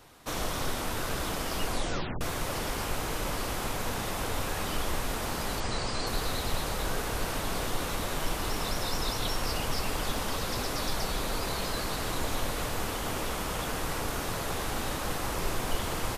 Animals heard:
Green-tailed Towhee, Mountain Quail, Western Tanager, Yellow-rumped Warbler